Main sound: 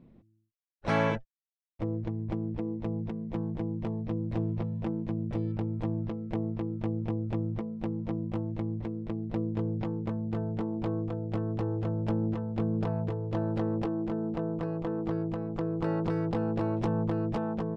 guitar